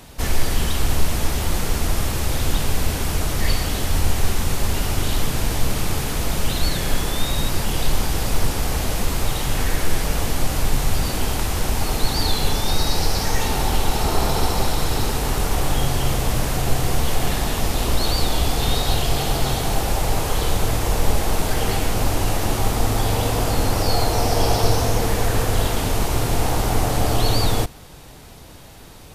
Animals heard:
Black-throated Blue Warbler, Eastern Wood pewee, Ovenbird, Pine Warbler, Red-eyed Vireo